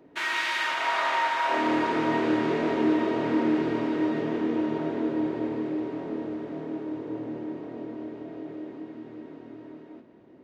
A loud synthesized scary blood-curdling scream. Part of my screams pack.
atmosphere, dark, electronic, fear, howl, noise, pain, processed, scream, synth, voice